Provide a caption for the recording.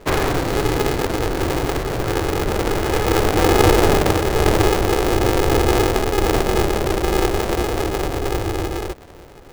Air liner.40 seconds fly by.Louder(9lrs,mltprcssng)
The sound of an airliner flying over. Created artificially. It is based on the sound of the wind recorded in the mountains. The rest of the sounds used in the creation: the sound of a hiss of a gas burner, a whistling sound obtained by synthesis, the sound of a home vacuum cleaner (two versions of this sound with different pitch), low-frequency noise obtained by synthesis. The sound of the wind is processed differently for each of the three main layers. There is a distant layer with a tail, a near layer, an upper layer and a near layer with a low rumble (there is wind and low synth noise in it). Each of these layers goes through a flanger. And the last, tonal-noise layer consists of the sounds of a gas stove burner, a vacuum cleaner and a synthesizer whistle). All filtering, changes in pitch in the tonal-noise layer, level control by layers, are linked to one XY macro controller and their changes are programmed with different curves of rise, time of arrival and decay.
flight, engine, fly-by, sounddesign, sound-design, artificial, cinematic, aviation, noise, flying, game, plane, field-recording, taking-off, aircraft, jet, aeroplane, airplane, sfx, sound, air-liner, fx